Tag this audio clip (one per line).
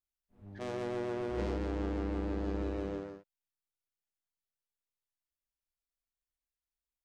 transportation
shore
horn
fog
warning
foley